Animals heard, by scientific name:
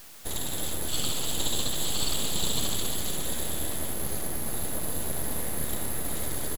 Boana albopunctata